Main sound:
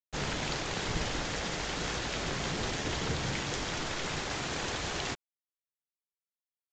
rain